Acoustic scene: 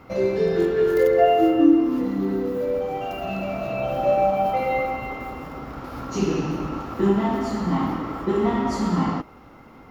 subway station